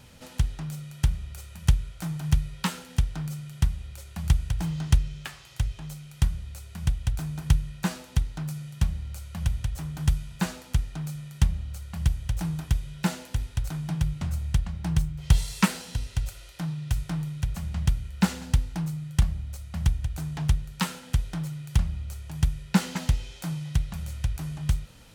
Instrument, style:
drum kit, jazz